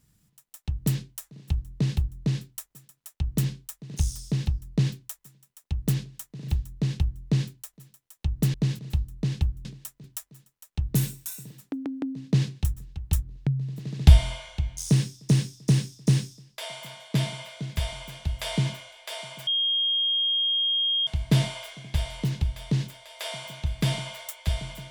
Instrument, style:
drum kit, funk